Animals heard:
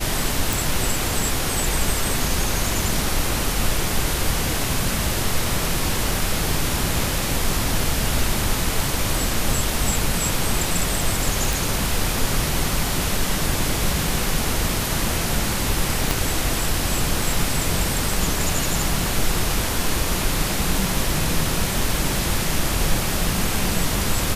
Golden-crowned Kinglet